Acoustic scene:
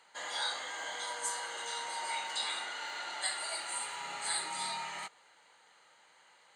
subway